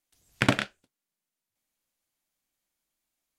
Balloon-Strain-02
Strain on an inflated balloon. Recorded with Zoom H4
balloon, strain